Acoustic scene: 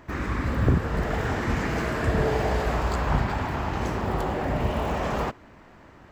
street